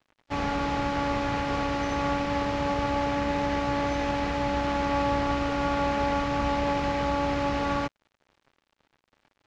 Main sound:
fan